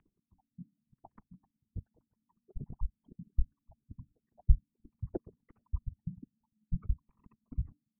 Moored sailboat interior in strong breeze
Recorded inside my moored sailboat on a windy morning. Straining ropes, choppy waves, complaining boat and wind in the rigging. Recorded with a Sony PCM-M10.